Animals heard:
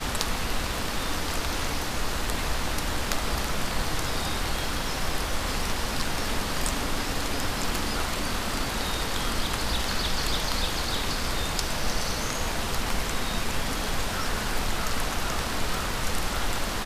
American Crow, Black-capped Chickadee, Black-throated Blue Warbler, Ovenbird